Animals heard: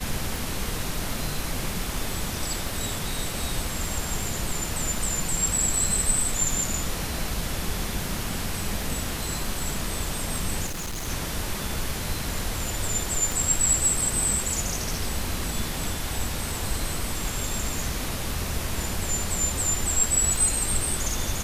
Golden-crowned Kinglet, Mountain Chickadee